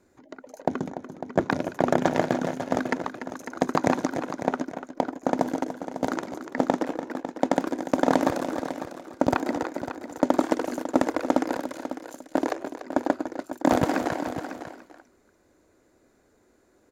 Steel Balls Dropping Into Cardboard Box
Steel ball bearings dropping into a cardboard box.
ball-bearings, drop, dropping, dropping-ball-bearings, dropping-balls, metal-balls, plunk, steel-balls